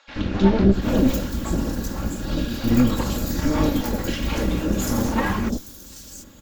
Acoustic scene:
crowded indoor